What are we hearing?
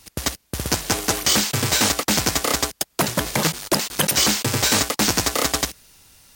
Orion Beat 3
LSDJ At its best (well... ) I just bought the thing. Lay off these rythms Kids....
table, today, my, me, kitchen, lsdj, c64, glitch, chiptunes, drums, sounds, melody, big, little, nanoloop